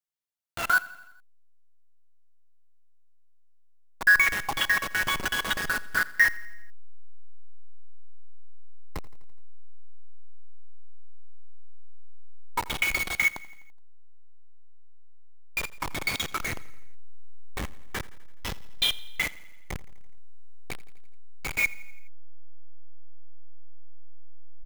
Just pressing random notes on a piano run through a filter gate. Could be used for some sort of alien sound effect or something.